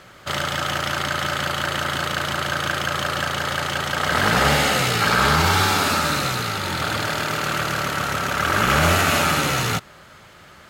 Diesel engine idle and gas
Recorded from a Mercedes.
car, diesel, Engine, gas, motor